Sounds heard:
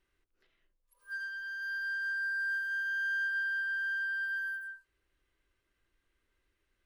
wind instrument and woodwind instrument, musical instrument, music